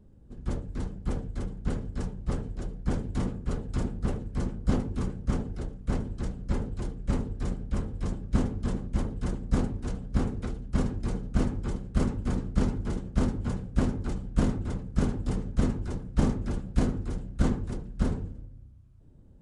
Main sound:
washing machine